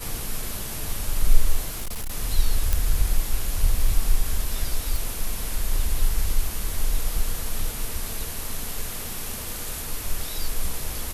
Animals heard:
Hawaii Amakihi